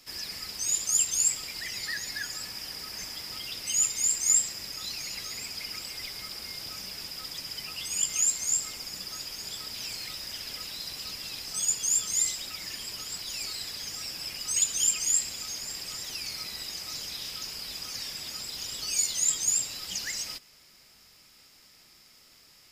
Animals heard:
Red-cheeked Cordonbleu, Red-chested Cuckoo